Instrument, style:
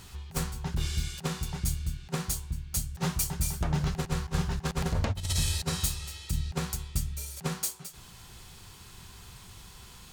drum kit, rock